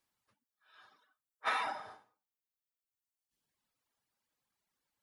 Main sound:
sigh